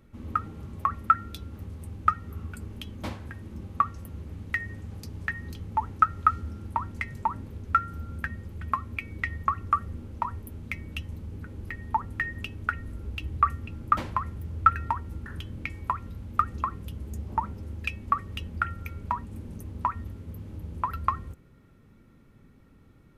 Tropfen im Loch 02
filed-recording water drops groovy into hole
beat, nature, hole, groove, rhythm, water, drop, filed-recording